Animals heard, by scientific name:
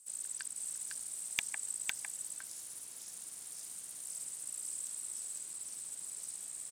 Tettigonia viridissima